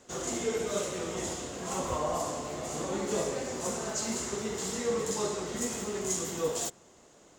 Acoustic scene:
subway station